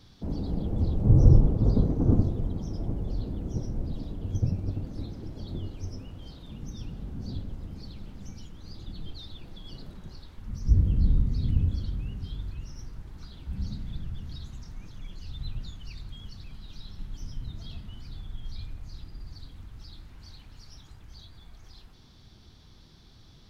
birds mild rain thunder rode NT1000
Mono recording with Rode NT1000. It's done indoors, by the window, with the window open, pointing outside. In the first plane you'll have birds (Portugal), then mild rain and some far away thunder. Some thunders are closer, pretty clear and loud. Be ware for some of my movement sounds, you may need to edit.